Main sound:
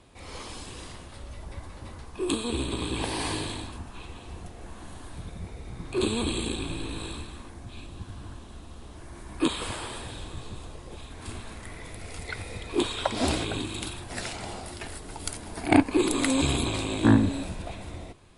snoring